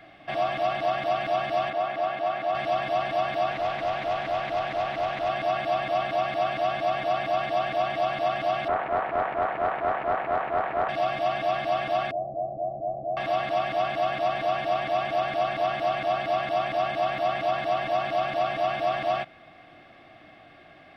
looping annoying scifi voice alarm
My voice saying most of the word "wide" taken from something else that I had been playing around with, each channel run through a process of Goldwave's mechanize effect, low-pass filter, and mechanize again with a different frequency in each channel to create a single sideband effect. Then ran it through pitch change with low fft, different pitch in each channel, to add more odd frequencies to my voice, then blended the channels together with through-the-skull effect, and finally snipped that bit out of the whole file and pasted several times.